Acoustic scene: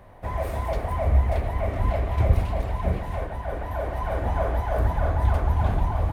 bus